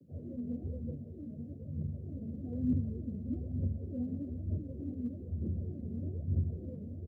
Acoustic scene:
bus